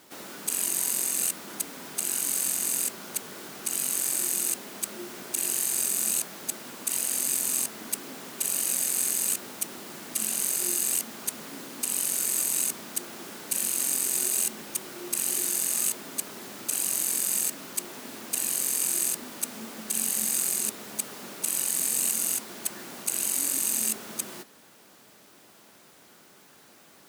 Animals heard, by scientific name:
Conocephalus brevipennis